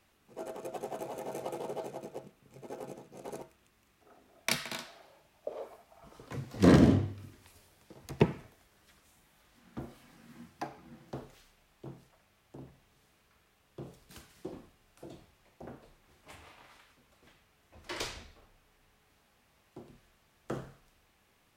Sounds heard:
door open close, footsteps